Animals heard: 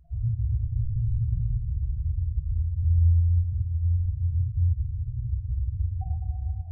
Blue Jay